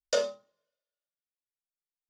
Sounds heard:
cowbell, bell